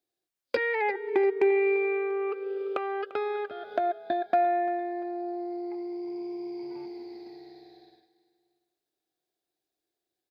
A soft bit of filtered electric guitar recorded in Logic 9.